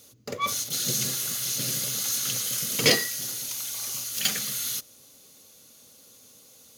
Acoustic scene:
kitchen